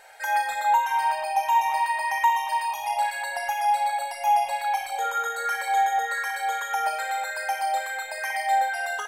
ARP B - var 1
ARPS B - I took a self created Bell sound from Native Instruments FM8 VSTi within Cubase 5, made a little arpeggio-like sound for it, and mangled the sound through the Quad Frohmage effect resulting in 8 different flavours (1 till 8). 8 bar loop with an added 9th bar for the tail at 4/4 120 BPM. Enjoy!
120bpm, arpeggio, bell, melodic, sequence